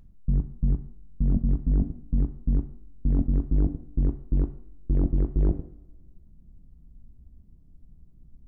Acid Modulation Sample 3
Acid sound for sampling, recorded with Ableton
Acid, Psychedelic, Experimental, Mental, TB-03